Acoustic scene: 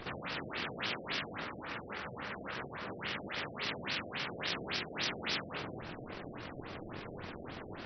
elevator